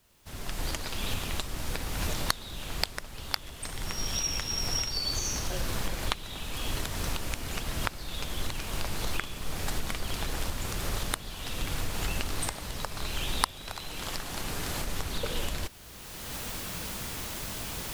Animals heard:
Black-throated Green Warbler, Eastern Wood pewee, Red-eyed Vireo